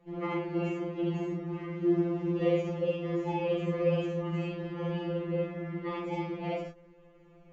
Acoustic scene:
subway